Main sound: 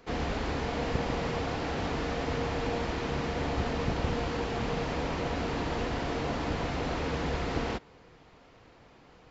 fan